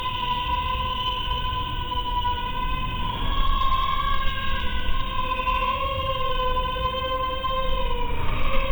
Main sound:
mosquito